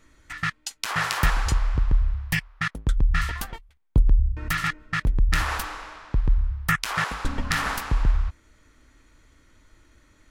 TechOddLoop4 LC 110bpm
Odd Techno Loop
loop, odd, techno